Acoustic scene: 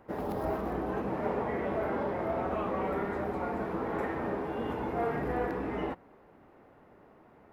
crowded indoor